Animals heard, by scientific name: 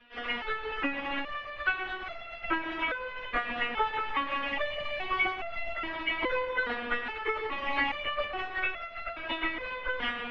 Boana bischoffi, Boana faber, Boana leptolineata, Dendropsophus minutus, Elachistocleis bicolor, Physalaemus cuvieri, Sphaenorhynchus surdus